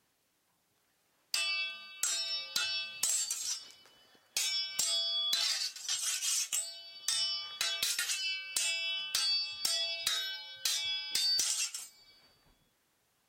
Sword Fight 1
Taken with a black Sony IC digital voice recorder.